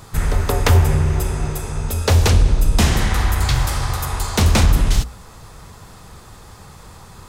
Fast Percussion for action or dramatic Films. 170 BPM
Sounds played and created with Logic Pro X, EQs, Reverb and Spectral FX.